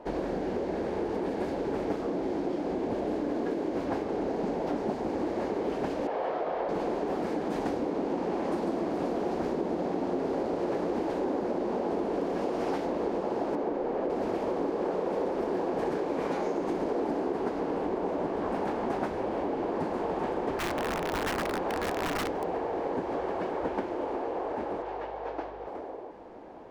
atmos trainjourney
recording of a train journey somewere between Katowice and Wroclaw, Poland. It's a binaural recording done in the middle of a train, standing next to a window.
fx, train, atmos, window